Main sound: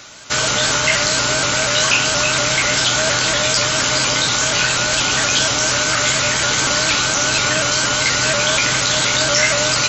pump